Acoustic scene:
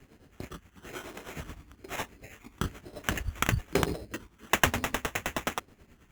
kitchen